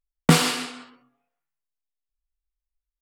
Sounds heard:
snare drum, drum, percussion, musical instrument, music